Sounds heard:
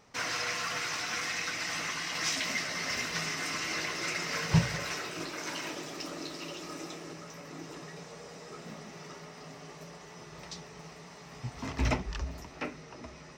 door open close, running water, toilet flushing